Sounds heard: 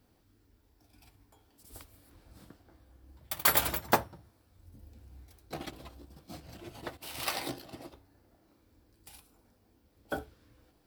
cutlery dishes